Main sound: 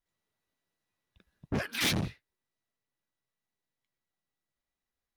sneeze